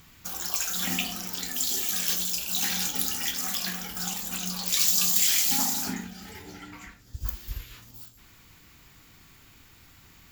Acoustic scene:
restroom